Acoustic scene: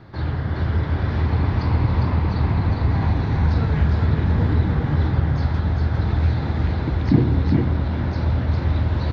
residential area